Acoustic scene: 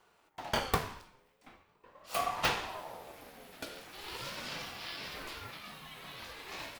restroom